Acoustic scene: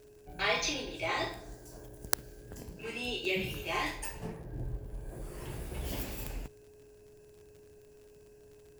elevator